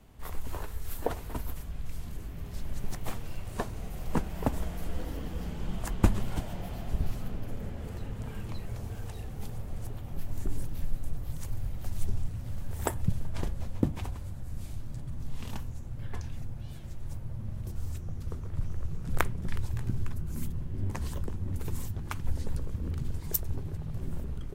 Tire Roll
Rolling of a tire
Roll, Rolling-tire, Tire